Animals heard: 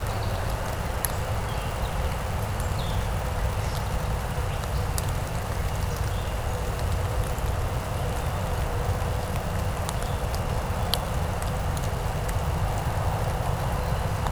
Gray Catbird